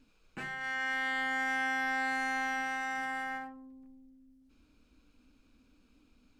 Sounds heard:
bowed string instrument, musical instrument, music